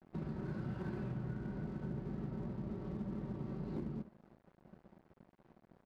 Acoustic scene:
car